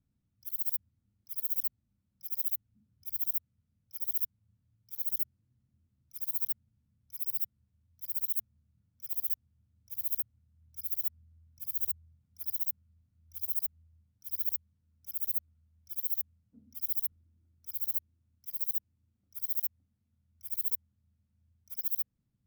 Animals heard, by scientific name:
Platycleis grisea